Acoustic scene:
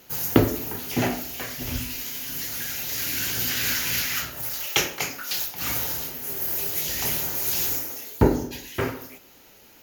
restroom